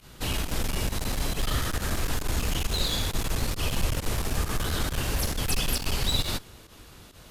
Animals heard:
American Crow, Blue-headed Vireo, Red Squirrel, Red-breasted Nuthatch, Red-eyed Vireo